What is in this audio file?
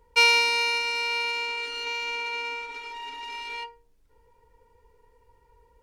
Violin - Asharp4 - bad-dynamics-decrescendo
Part of the Good-sounds dataset of monophonic instrumental sounds.
instrument::violin
note::Asharp
octave::4
midi note::58
good-sounds-id::1882
Intentionally played as an example of bad-dynamics-decrescendo